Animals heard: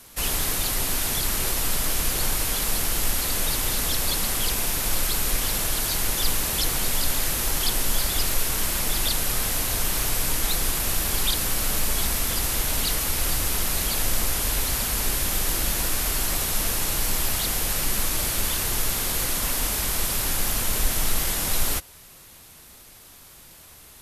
House Finch